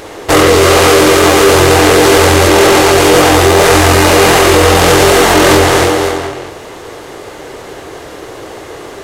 SemiQ leads 8.
This sound belongs to a mini pack sounds could be used for rave or nuerofunk genres
deep, delay, effect, experimental, fx, pad, sci-fi, sfx, sound, sound-design, sound-effect, soundeffect, soundscape